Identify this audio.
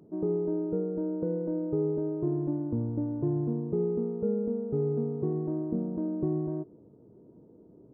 A short Bach-like improvisation I made with a digital piano sound from Fabfilter's 'Twin 2" soft synth. No structure to the bars, unpredictable and wandering.